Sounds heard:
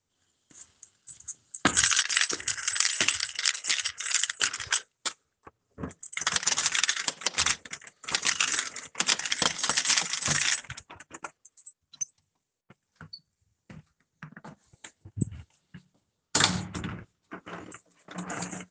door open close, keychain